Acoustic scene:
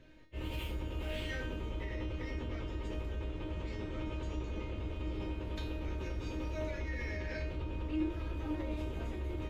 bus